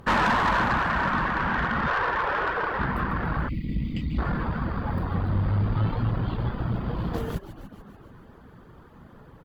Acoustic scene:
street